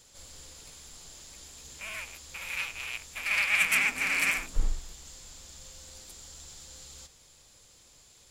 blue mud-dauber wasp
These mud daubers are plentiful around here. This one is building a nest in the garage. I'm sure it'll be packed with spider meals very soon.
Sphecidae, buzzing, wasp, building, Mud-dauber, working, Crabronidae, dirt-dauber, insect, nest